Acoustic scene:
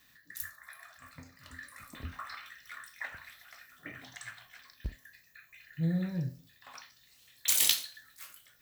restroom